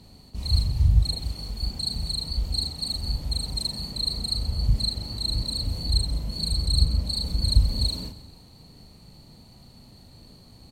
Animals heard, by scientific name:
Gryllus campestris